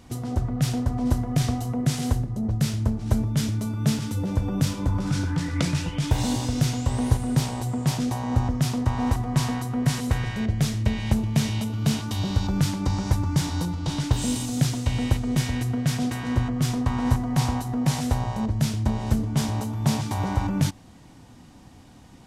Constellation - Upbeat Spacey Song
A spacey upbeat song with a nice beat. Might be suitable for some sort of action filled part of a video or story. Maybe for a cinematic scene, or a part of a game like an intro or menu. Many possibilities. Enjoy!
beat, drums, fast-paced, rythm, space, spacey, techno, upbeat